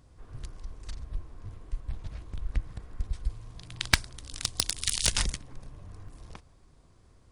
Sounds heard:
crack